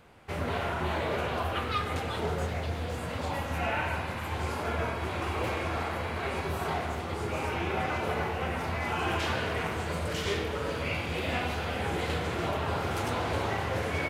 This is 12-22-07, outside The Pantages Theatre, Hollywood, CA.
ambiance, ambling, cheering, crowd, loud, people, street, theatre